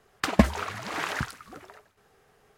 WATRSplsh rock splash 32 TK SASSMKH8020
Throwing various sized rocks into a large lake. Microphones: Sennheiser MKH 8020 in SASS
Recorder: Zaxcom Maxx
effect, gurgle, lake, rock, splash, sploosh, water